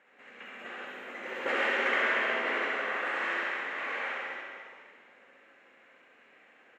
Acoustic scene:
restaurant